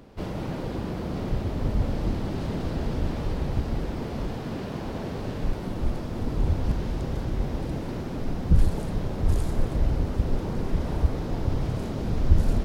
Recording on a top of the cliff in Pembokshire. Sound of wind and sea far below.